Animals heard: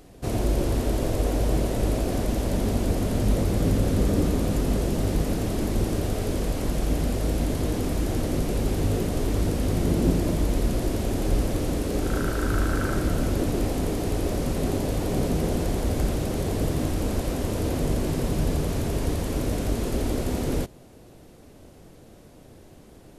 Downy Woodpecker